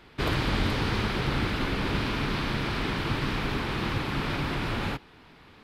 Binaural Train Passing By
Field recording of an electric train passing by. Recorded fairly close, wide dynamic range. I had to reduce the input gain during the middle section of the recording to avoid overloading the ADC.
I think this a fairly good example of the spatial image binaural recording can provide.
Gear: Sharp Minidisc, Soundman OKM binaural microphones.
binaural, field-recording, railway, train